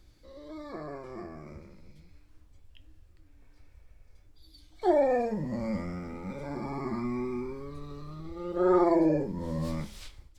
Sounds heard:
dog, domestic animals and pets, animal